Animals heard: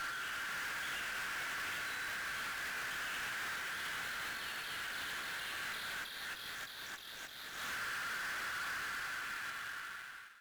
American Crow, Black-throated Blue Warbler, Black-throated Green Warbler, Ovenbird, Red-eyed Vireo